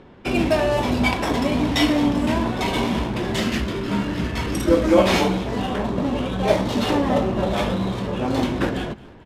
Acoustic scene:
restaurant